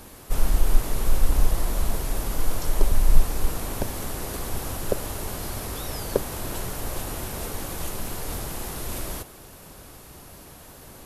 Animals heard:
Hawaii Amakihi